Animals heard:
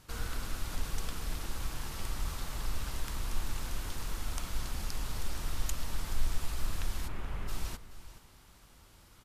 American Crow